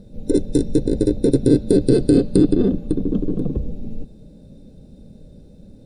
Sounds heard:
squeak